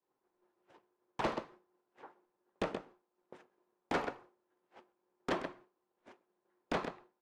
Boot Stomp; soft
A boot lightly stomping on the floor.
boot, foley, stomping, stomp, step, footsteps, steps, foot, foot-steps